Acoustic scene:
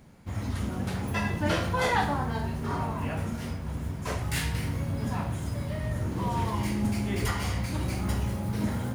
restaurant